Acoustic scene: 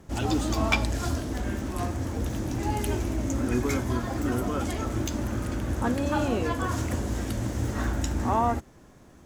crowded indoor